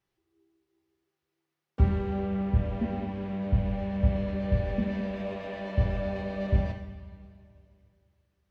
Years lost
Free soundtrack/ambient for using with various type of movies.The tone is almost grainy with influence of 70-80 progressive music.
progressive, classic, 80, 70, machine, lost, background, roman, civilization, time, atmosphere, grainy, ambient